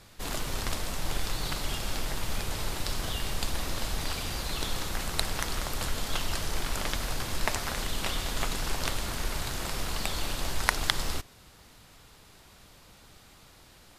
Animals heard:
Red-eyed Vireo